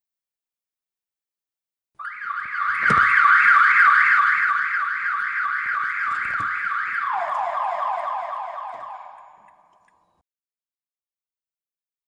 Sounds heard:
alarm